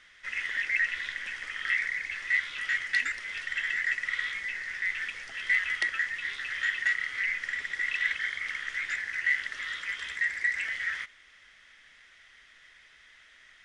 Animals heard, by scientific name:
Boana bischoffi, Leptodactylus latrans, Scinax perereca, Sphaenorhynchus surdus